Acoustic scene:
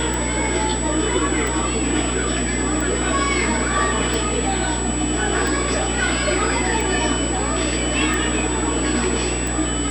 park